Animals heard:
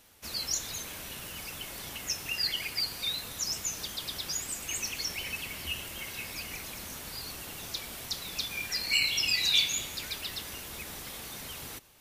White-browed Robin-Chat